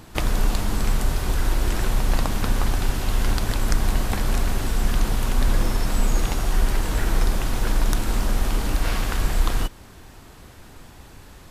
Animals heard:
Hermit Thrush